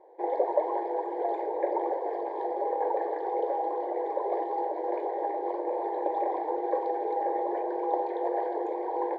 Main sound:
pump